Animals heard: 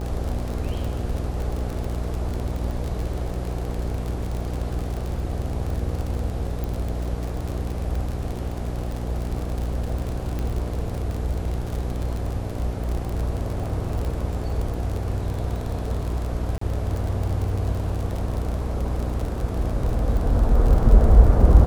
Great Crested Flycatcher